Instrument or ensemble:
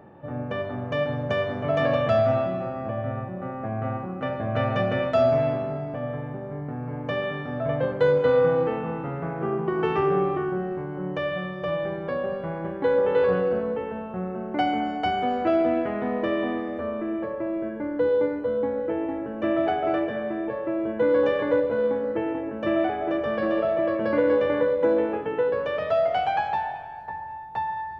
solo piano